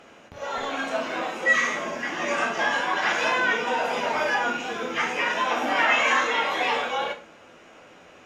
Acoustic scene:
restaurant